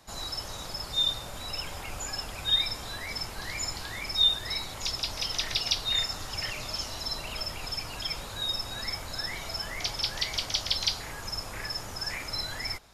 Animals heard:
Gray-backed Camaroptera